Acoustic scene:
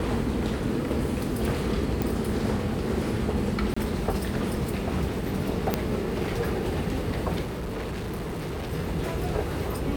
subway station